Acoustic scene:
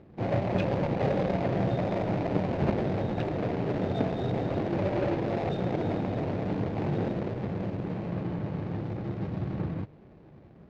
elevator